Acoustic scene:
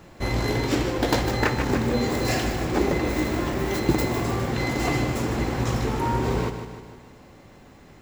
restaurant